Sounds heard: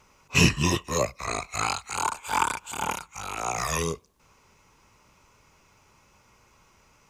laughter, human voice